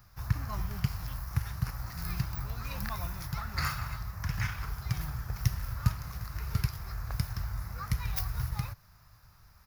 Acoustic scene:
park